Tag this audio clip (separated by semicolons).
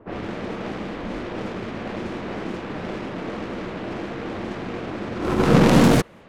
machine; field-recording; industrial